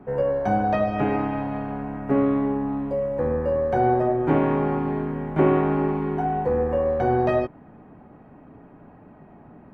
Emotional Piano Background Music
Track: 48
Title: Lost Time
Genre: Emotional Piano
Trying free kontakt library
background-music, emotional, piano